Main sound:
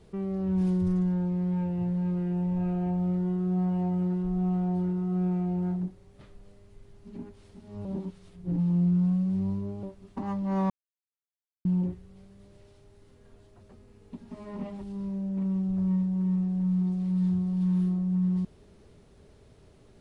jackhammer